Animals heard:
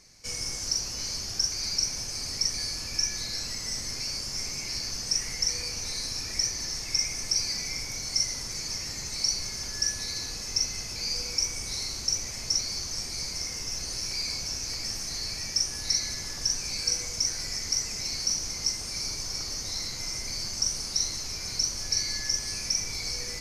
Collared Trogon, Gray Antwren, Hauxwell's Thrush